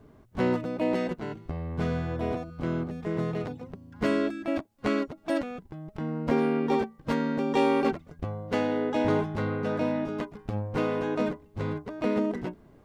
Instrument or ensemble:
acoustic guitar